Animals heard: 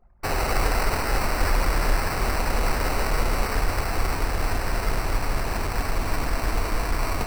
Ovenbird